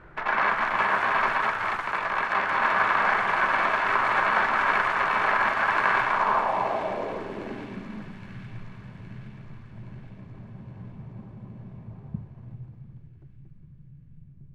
Grist Mill - Corn Down Hatch
hatch, flour, mill, grist, corn, fall, farm, industrial